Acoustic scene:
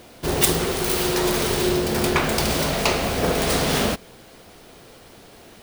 elevator